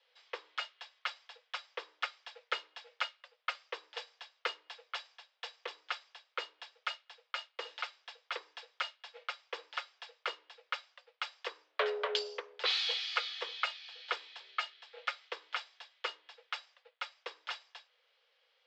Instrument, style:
drum kit, neworleans